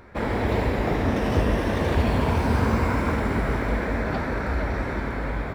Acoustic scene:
residential area